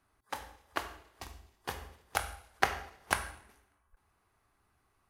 Slippers walking on a tiled floor, used for walking a stairs.